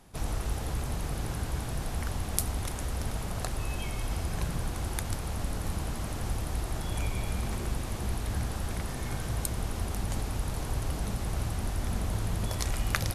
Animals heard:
Wood Thrush